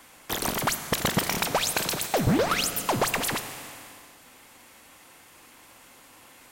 ELECTRIBE TWEAK
A sound of squeltching electro madness I made on my Korg Electribe SX
electribe, electro, squeltch, sx